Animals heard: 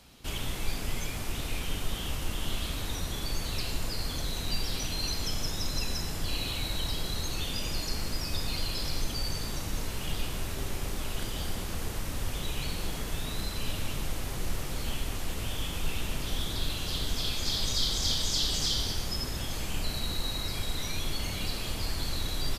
Eastern Wood pewee, Ovenbird, Red-eyed Vireo, Scarlet Tanager, Song Sparrow, Tufted Titmouse, Winter Wren